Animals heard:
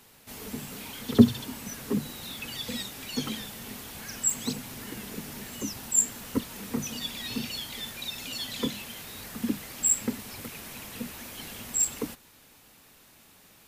White-headed Buffalo-Weaver